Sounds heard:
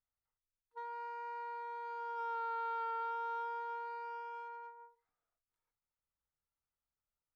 wind instrument and woodwind instrument, musical instrument, music